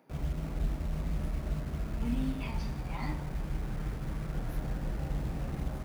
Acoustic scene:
elevator